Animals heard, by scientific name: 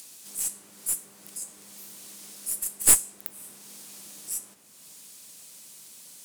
Isophya rhodopensis